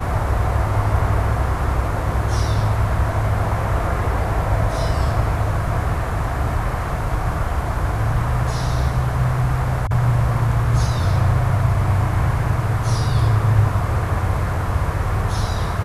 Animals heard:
Gray Catbird